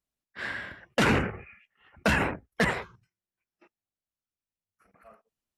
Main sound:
cough